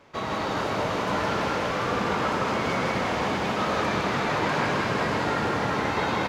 Field Recording Backyard New York
kids playing on school yard, street noise etc.
ambience, city, field-recording, kids, playing